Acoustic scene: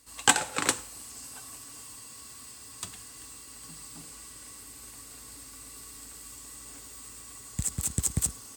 kitchen